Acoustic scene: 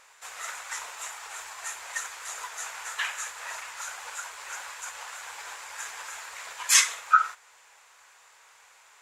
restroom